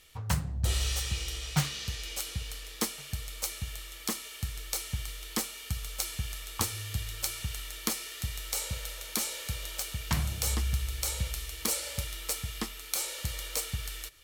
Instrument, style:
drum kit, latin